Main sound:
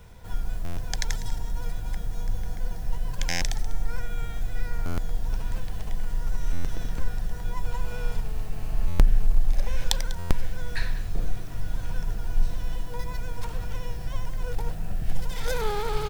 mosquito